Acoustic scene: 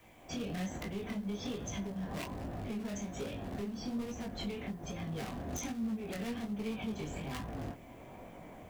bus